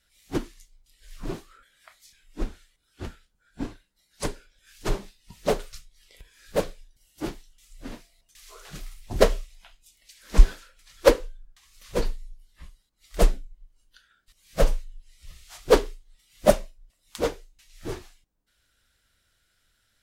Swoops for fight etc
Some shwooshes i made for a shot film of mine